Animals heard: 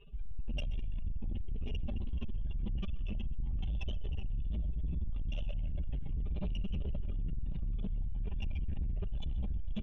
Red-eyed Vireo